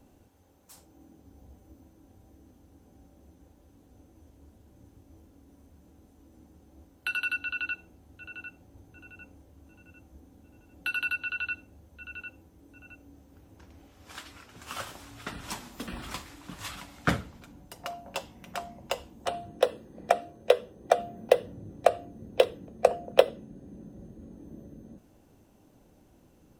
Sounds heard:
footsteps, light switch, phone ringing